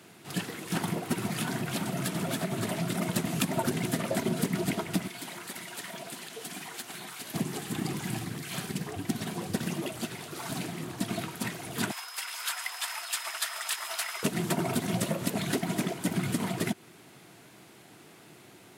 Sunken Garden Waterwheel
Built in 1911, the waterwheel was donated to the city by Mrs H H Phillips of Te Rehunga in Dannevirke.